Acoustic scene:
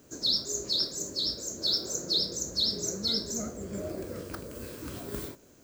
park